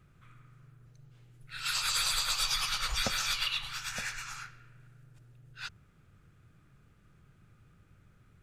Siseo Hiss
Intended snake his alien like